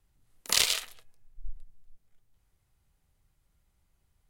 Small Metal Objects Falling
chain, dropping, falling, impact, marbles, metal, toys